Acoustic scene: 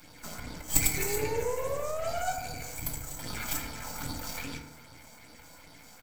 residential area